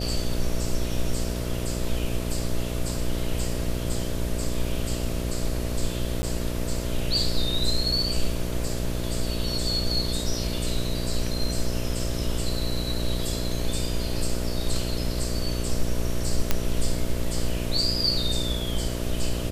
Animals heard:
Black-throated Green Warbler, Eastern Chipmunk, Eastern Wood pewee, Red-eyed Vireo, Winter Wren